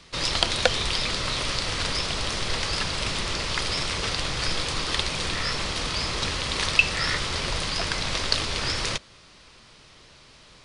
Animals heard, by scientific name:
Scinax perereca, Sphaenorhynchus surdus